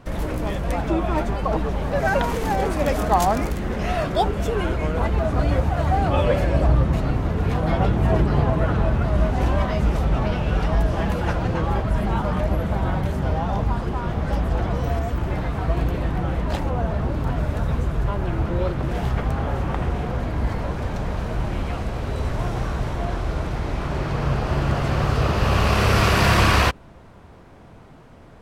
Chinese Crowd
st, traffic, bloor, sidewalk, toronto